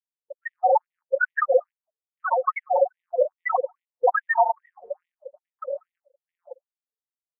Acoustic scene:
elevator